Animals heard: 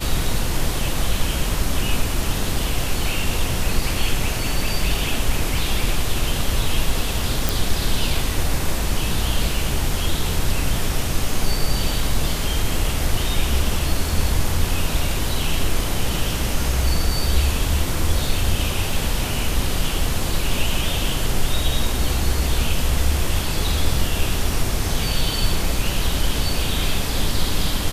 Black-throated Green Warbler, Ovenbird, Red-eyed Vireo